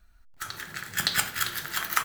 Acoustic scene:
restroom